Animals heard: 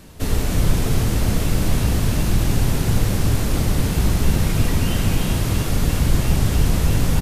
Red-breasted Nuthatch, Swainson's Thrush